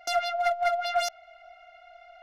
My new sick trap beat